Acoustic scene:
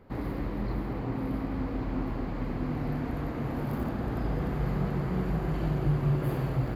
street